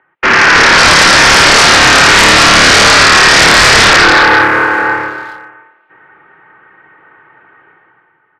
Capital Class Signature Detected (Reverb)
Here's another horn I made. It was stupid simple to make, however I liked the sound of it so I thought I'd upload it. I was inspired the capital ship horns in Elite:Dangerous that sound off whenever they drop in or out of hyperspace. This one is with reverberation.